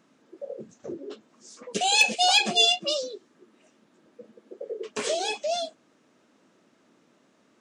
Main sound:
laughter